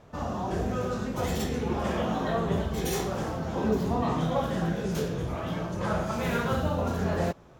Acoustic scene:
restaurant